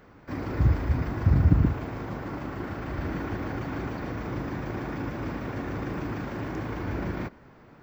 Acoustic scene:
residential area